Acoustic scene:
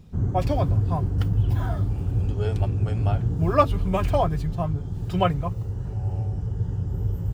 car